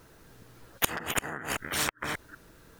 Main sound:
throat clearing